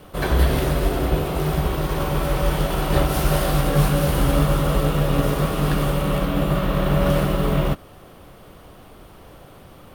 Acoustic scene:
elevator